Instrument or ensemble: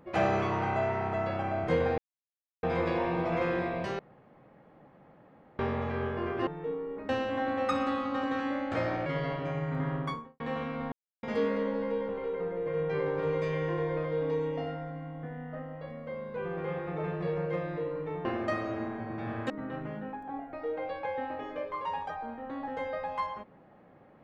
solo piano